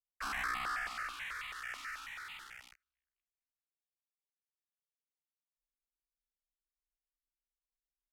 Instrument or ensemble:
timpani